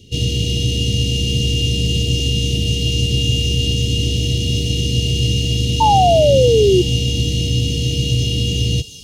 002 - CPU Fan 2.L
This is the noise of my PC AMD FX6300 on hard work load.